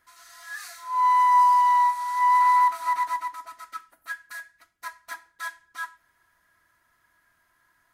Kaval Play 03
Recording of an improvised play with Macedonian Kaval
Macedonian, Instruments, Acoustic, Kaval